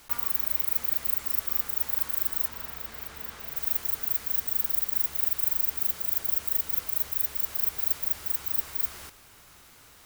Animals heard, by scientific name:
Bicolorana bicolor